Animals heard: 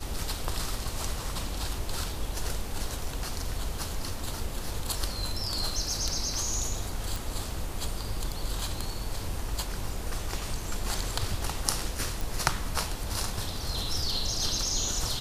Black-throated Blue Warbler, Blackburnian Warbler, Eastern Wood pewee, Ovenbird